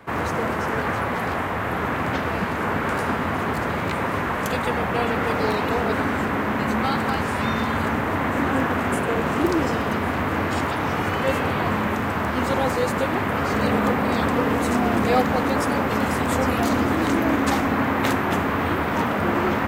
Omsk Victory park 11
Athmosphere in the Victory park, Russia, Omsk. Place slightly into the interior of the park. Hear noise of cars from nearby highway. Children plays. Two women speak on russian.
XY-stereo.
athmosphere, russian-spech, noise, Omsk, park, Russia, victory-park